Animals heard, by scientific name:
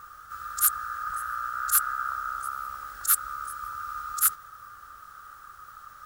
Eupholidoptera uvarovi